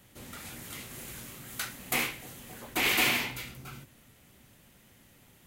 A restaurant on the Upper East Side called 5 Luck. Couple loud pans sounds got clipped, but it sounds masked. Interesting environment.